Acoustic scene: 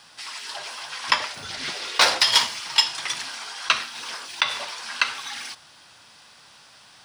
kitchen